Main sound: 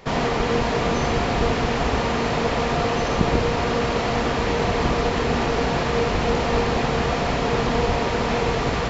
fan